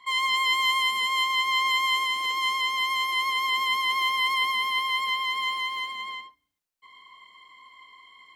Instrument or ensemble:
viola